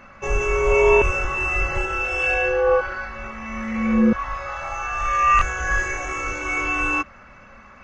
Ambient Horror Loop
I remade it with Audiacity and this is the result.
Loop, Scary, Ambient, Horror